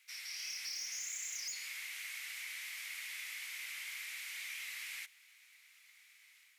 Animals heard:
Northern Parula